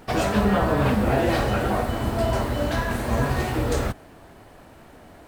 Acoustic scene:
cafe